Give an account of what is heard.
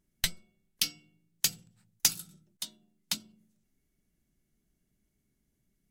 striking an iron bar with another tiny iron bar